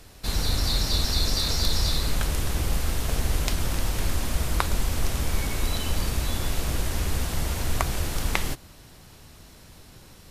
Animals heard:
Hermit Thrush, Ovenbird